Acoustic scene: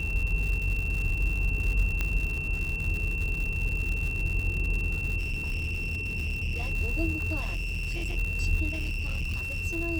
car